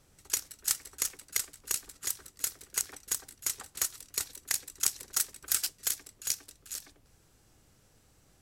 8mm film flopping manual
8mm reel reaches the end and while it continues to rotate, the loose end 'flops' against the machine.For this version, I rotated the reel by hand, so the sound is cleaner. The projector's motor now of course is off.
flopping, film